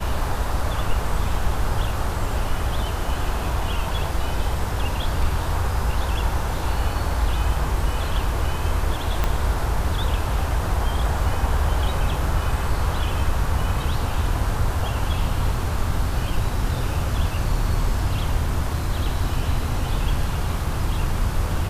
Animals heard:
Red-breasted Nuthatch, Red-eyed Vireo